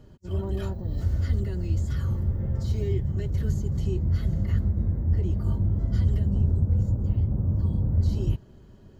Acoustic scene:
car